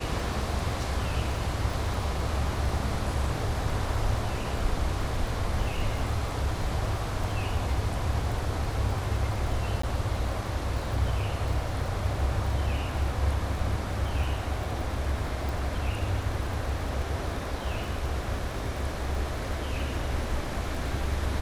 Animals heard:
Baltimore Oriole